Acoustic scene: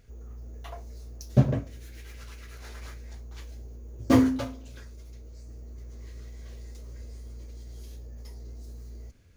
kitchen